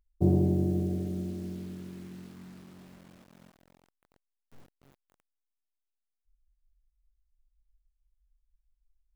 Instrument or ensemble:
timpani